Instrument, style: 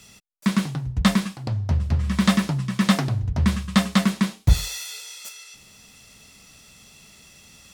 drum kit, soul